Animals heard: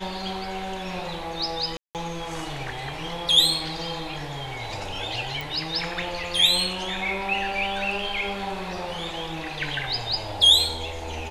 Apapane, Iiwi, Omao, Red-billed Leiothrix